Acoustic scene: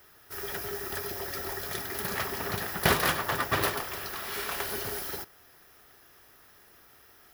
kitchen